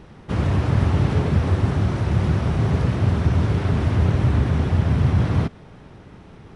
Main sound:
wind